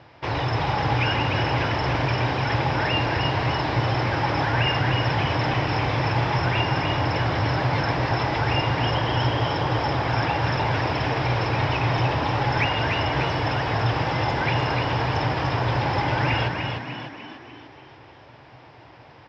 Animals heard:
Slate-colored Boubou